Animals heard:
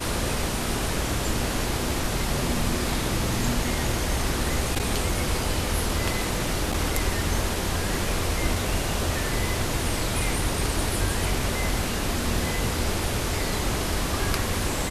Chestnut-capped Brushfinch, Yellow-backed Oriole